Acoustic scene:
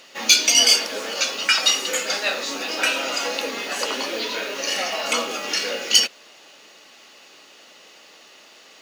restaurant